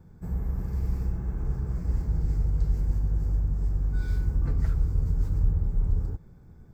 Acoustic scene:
car